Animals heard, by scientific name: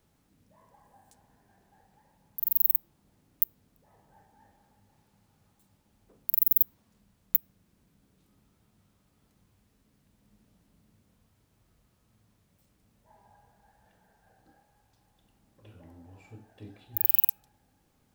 Ancistrura nigrovittata